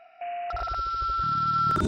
backwards sample clicks beeps
backwards, beep, clicks, computer, keyboard, mix, phone, processed, sample